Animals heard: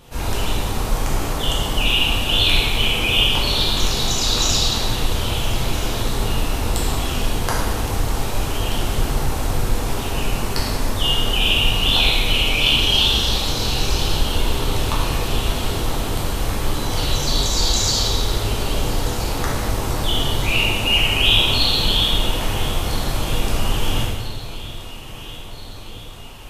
Ovenbird, Red-eyed Vireo, Scarlet Tanager